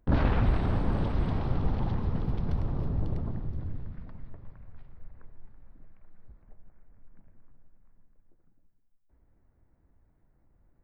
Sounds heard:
boom, explosion